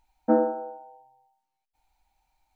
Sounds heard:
snare drum, drum, percussion, musical instrument, music